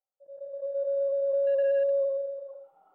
A Blue Yeti microphone fed back through a laptop speaker. Microphone held real close to invoke feedback. Sample 3 of 3, low pitch shifted down.